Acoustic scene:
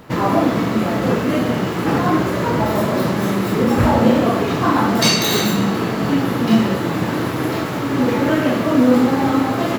crowded indoor